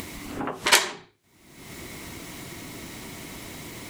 Bolt Lock 1
deadbolt / lock being used
Bolt, chest, key, Lock, Metal, turn, Unlock